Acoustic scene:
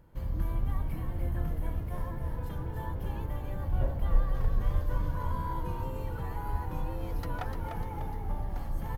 car